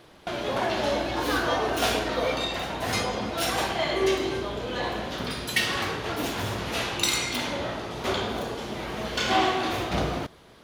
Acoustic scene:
restaurant